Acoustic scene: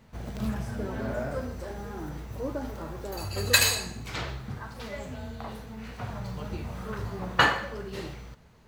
restaurant